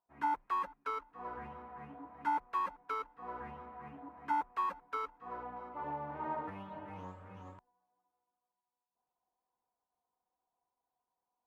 Dark Ruler
The Devil Managing a Key Board.Recorded at 118bpm.